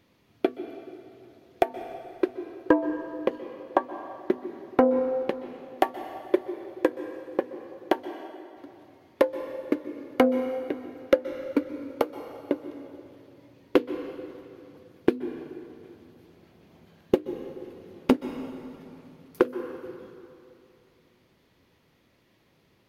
Individual hits and slowly played rhythms on bongo drums. Recorded at home on a smartphone - that should explain the background noise.
bongo, bongos, drum, drums, latin, martillo, percussion